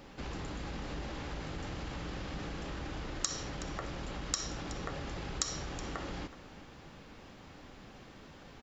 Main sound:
valve